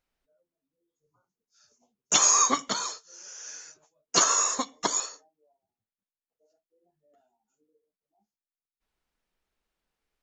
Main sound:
cough